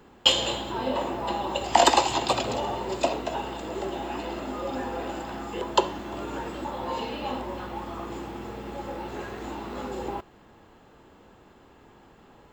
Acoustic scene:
cafe